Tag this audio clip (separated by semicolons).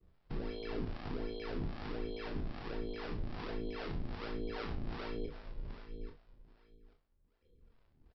low; bass; acid